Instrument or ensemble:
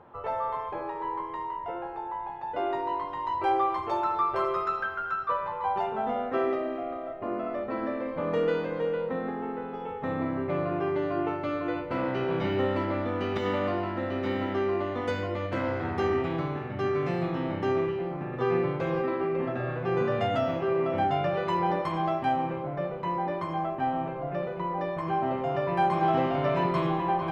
solo piano